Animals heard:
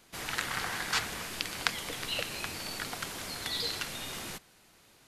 Apapane, Hawaii Akepa